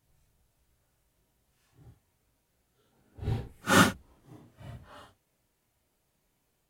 Audi A3 open:close door internal
close, audi, door, open, internal